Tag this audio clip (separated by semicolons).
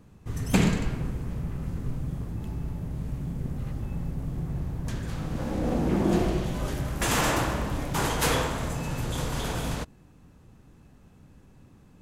automatic-door; cart